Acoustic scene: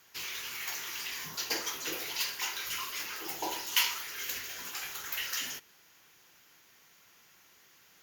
restroom